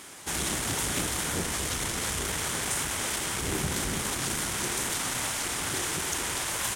This is a pack of the very best recordings of thunder I made through April and May of this year. Many very loud and impressive thunder cracks, sometimes peaking the capabilities of my Tascam DR-03. Lots of good bass rumbles as well, and, as I always mention with such recordings, the actual file is much better quality than the preview, and be sure you have good speakers or headphones when you listen to them.
bass, thunder, pour, cats-and-dogs, rain, boom, deep, crack, loud, pitter-patter, lightning, rumble, splash, water